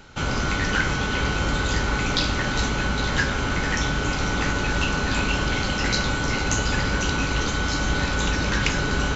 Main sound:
pump